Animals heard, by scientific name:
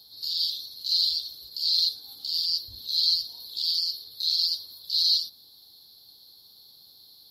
Cyclochila australasiae